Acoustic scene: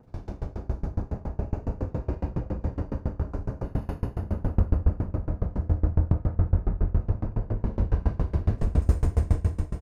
bus